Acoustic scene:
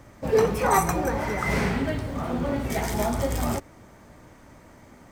restaurant